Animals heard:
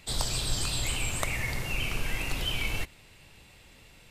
Black-and-white Warbler, Ovenbird, Red-breasted Nuthatch, Rose-breasted Grosbeak